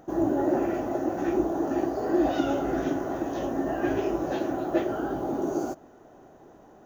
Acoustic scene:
park